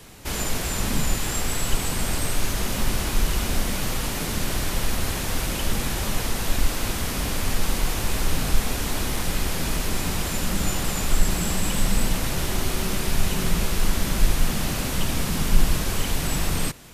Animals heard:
Golden-crowned Kinglet, Red-breasted Nuthatch, Western Tanager